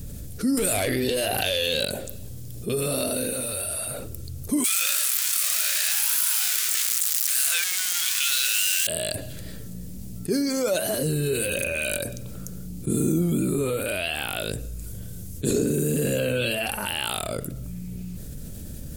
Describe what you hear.
dumb moans
Me moan and roar in my recorder like aggressive lunatic